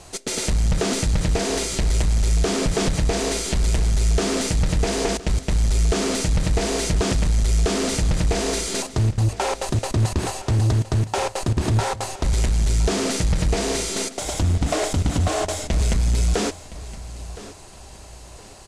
vst slicex combination recording with edison vst + pitch in real time.
Sampling/cut final with soundforge 7
beat, beats, breakbeat, breakbeats, drum, drum-loop, drums, jungle, loop, loops, quantized